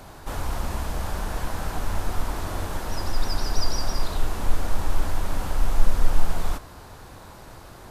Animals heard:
Yellow-rumped Warbler